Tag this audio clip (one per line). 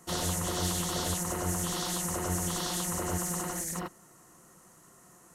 dragon
remix
voice